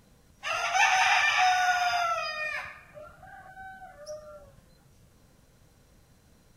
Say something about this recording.
Morning rooster (local time 5a.m.). Recorder - Tascam DR100mk3, mic - LOM Usi Pro